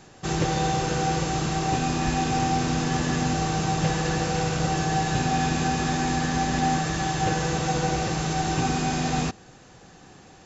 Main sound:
slide rail